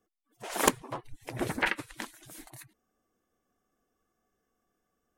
The sound of a book being opened and manipulated. A bit spotty because of the background sound I removed.